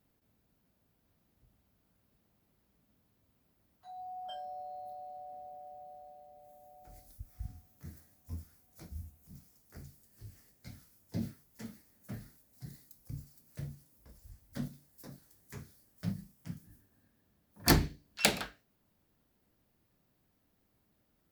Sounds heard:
bell ringing, door open close, footsteps